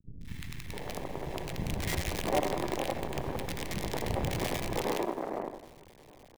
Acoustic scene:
crowded indoor